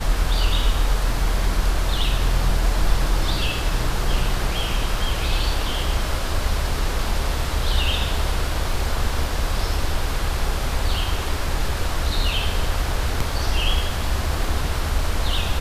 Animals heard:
Red-eyed Vireo, Scarlet Tanager